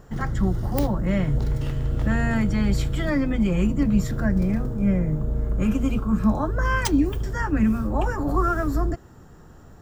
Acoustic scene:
car